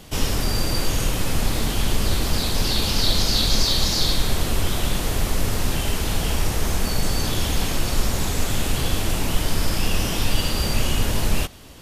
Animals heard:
Black-throated Green Warbler, Great Crested Flycatcher, Nashville Warbler, Ovenbird, Red-eyed Vireo